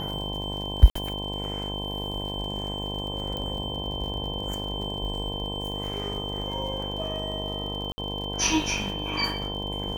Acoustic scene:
elevator